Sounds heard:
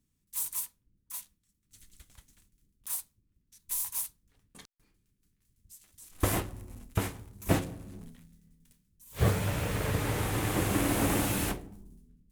fire